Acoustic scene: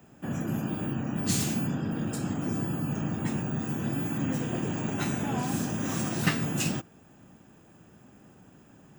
bus